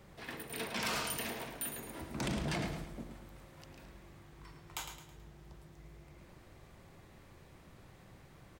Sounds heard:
door open close, keychain, light switch